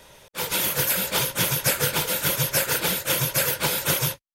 Accum Shift #1
Multiple breath sounds run through a granular-like auto pan
breath, pan, rhythmic, stutter